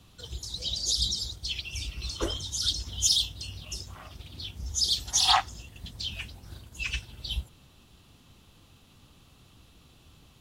I recorded the birds in my garden using xiaomi redmi note 4 smartphone and an edutige ETM-001 microphone
nature, ambiance, spring, forest, garden, ambience, birds, ambient, field-recording